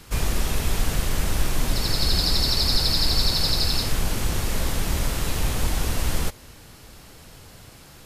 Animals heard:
Dark-eyed Junco